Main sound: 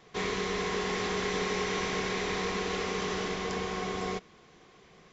pump